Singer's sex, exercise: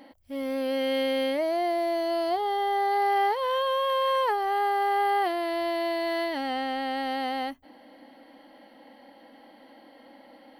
female, arpeggios